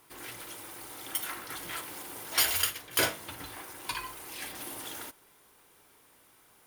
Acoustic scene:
kitchen